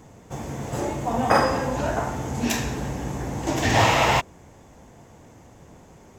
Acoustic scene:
cafe